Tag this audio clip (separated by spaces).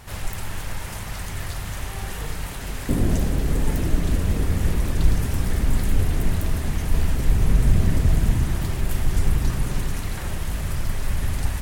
rain rainstorm storm thunderstorm